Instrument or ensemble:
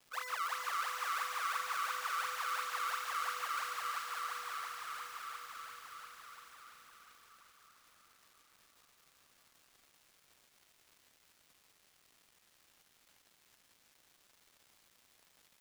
vibraphone